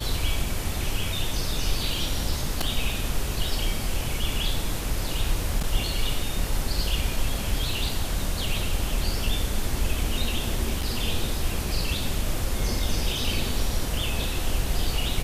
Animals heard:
Indigo Bunting, Red-eyed Vireo